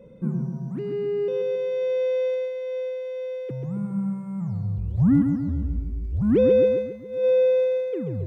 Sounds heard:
musical instrument, music